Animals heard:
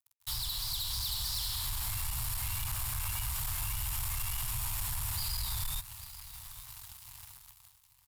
Eastern Wood pewee, Ovenbird, Red-breasted Nuthatch